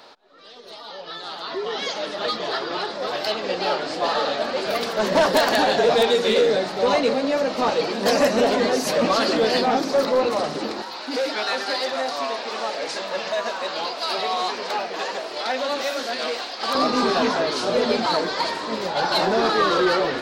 The background noise, familiar to anyone who has ever been to school